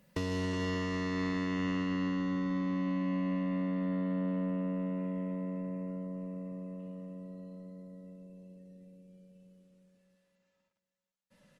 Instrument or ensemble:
harpsichord